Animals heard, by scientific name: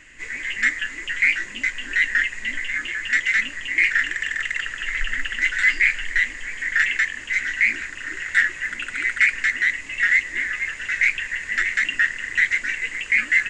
Boana bischoffi, Dendropsophus minutus, Leptodactylus latrans, Sphaenorhynchus surdus